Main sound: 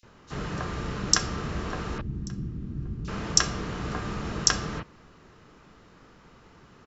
valve